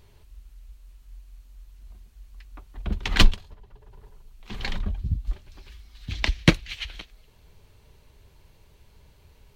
Refridgerator or Car door
Me opening a refrigerator door